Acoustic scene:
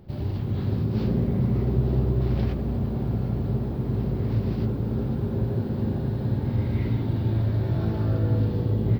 car